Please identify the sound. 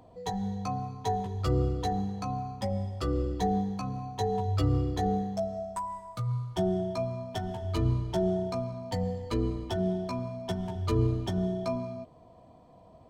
village main theme
A track created for RPG styled game villages. Created with a synthesizer and recorded with MagiX studio. Can easily be looped.
ambient, atmosphere, background, background-sound, music, village